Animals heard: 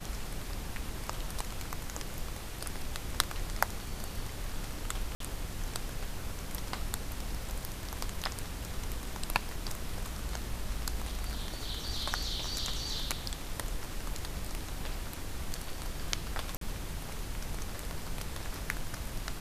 Black-throated Green Warbler, Ovenbird